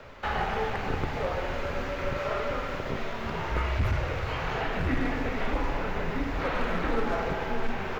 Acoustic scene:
crowded indoor